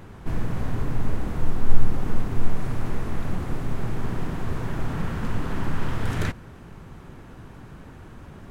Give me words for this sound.
bike race 03
Before the start of the mens race, the racers pass by as they warm up. Some traffic in the background as well as some talking by the cyclists.
Recorded with a pair of AT4021 mics into a modified Marantz PMD661.
bicycle, bike, cycle, fast, gears, race, stereo, whoosh